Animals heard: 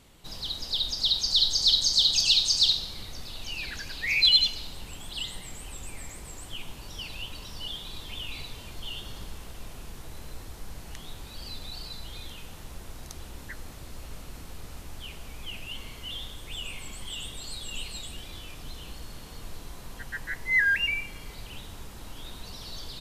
Black-and-white Warbler, Ovenbird, Red-eyed Vireo, Scarlet Tanager, Veery, Wood Thrush